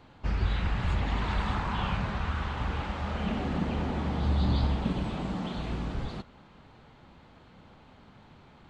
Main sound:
car